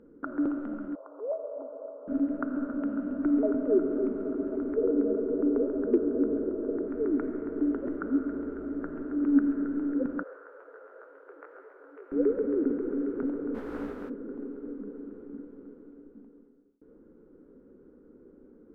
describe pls
hf-7307 110bpm Tranceform!
Another aquatic electronica interlude. Would do well in a worldbeat or chillout song. Made with TS-404.
loop, electro, electronica, interlude, chill